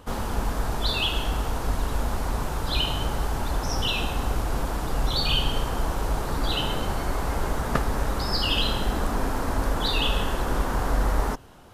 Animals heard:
Red-eyed Vireo